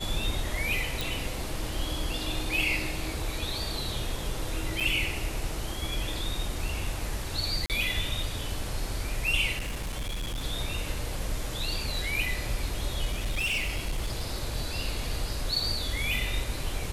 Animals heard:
Eastern Wood-Pewee, Great Crested Flycatcher